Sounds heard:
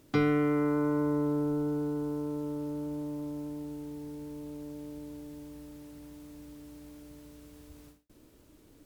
guitar, plucked string instrument, musical instrument, music